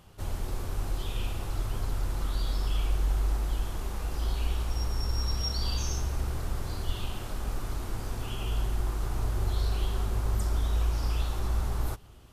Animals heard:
Black-throated Green Warbler, Red-eyed Vireo